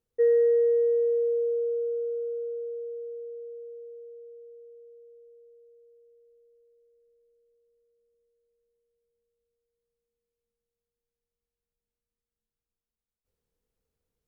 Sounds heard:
mallet percussion, percussion, musical instrument, music